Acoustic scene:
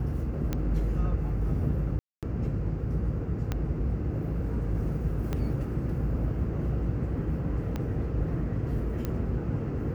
subway